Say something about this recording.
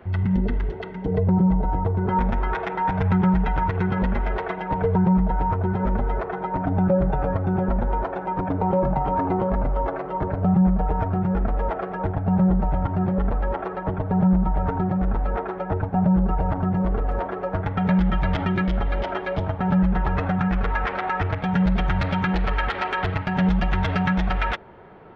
Another morphed piano in ableton with arppeggiator.